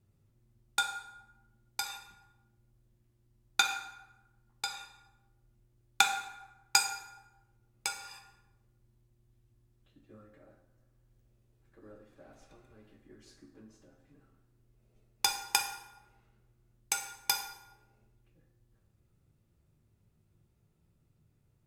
Fork on Plate
Fork or silverware scraping against a metal plate.
kitchen, hit, scrape, Fork, plate, silverware, cutlery, knife, dishes, spoon, glass, metal